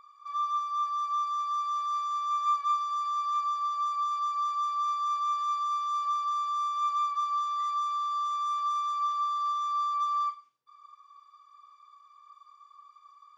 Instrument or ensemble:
baroque alto recorder